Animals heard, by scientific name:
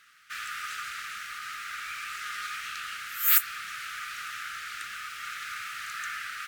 Poecilimon hoelzeli